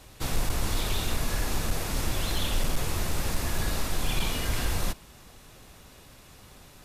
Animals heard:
Red-eyed Vireo, Wood Thrush